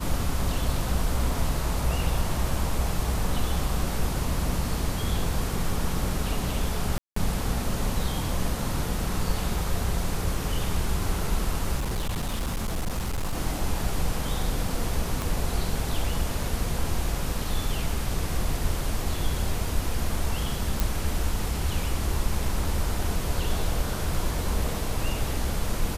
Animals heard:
Blue-headed Vireo